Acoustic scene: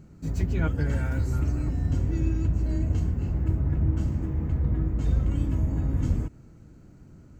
car